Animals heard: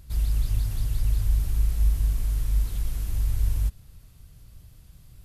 Hawaii Amakihi